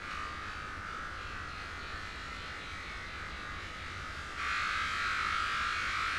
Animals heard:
Gray Catbird, Northern Cardinal